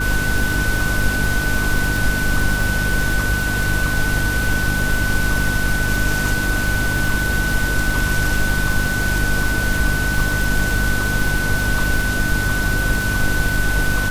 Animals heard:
Eastern Chipmunk